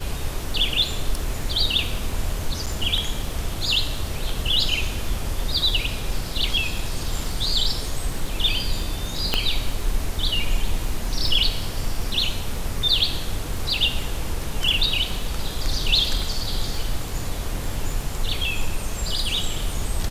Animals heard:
Black-capped Chickadee, Black-throated Blue Warbler, Blackburnian Warbler, Eastern Wood pewee, Ovenbird, Red-eyed Vireo